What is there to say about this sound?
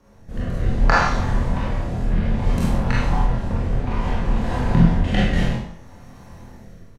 0064 Golf and birds
Playing golf, sounds of the balls and the grilles. Birds
20120116